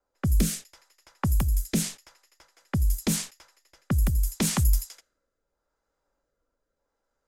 drumstep loop 180BPM
loop, 180, hi, kick, snare, dubstep, hat, BPM